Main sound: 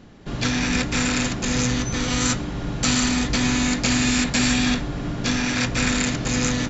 slide rail